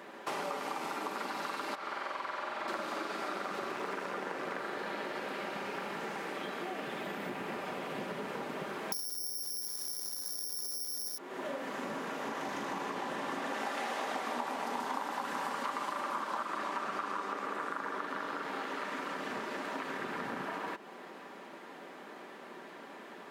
date: 2011, 30th Dec.
time: 11:00 AM
gear: Zoom H4 + Rycote MINI Windjammer
place: Castellammare del Golfo (Trapani)
description: Recording of the passage of people and small vehicles on the dock of the port of Castellammare. Registration is very windy and in the foreground you can hear the sound of small boats go by. Vehicles of sea and land are mixed together.
Trapani, Castellammare-del-golfo, wind, harbor, people-speaking, boats, rural, marina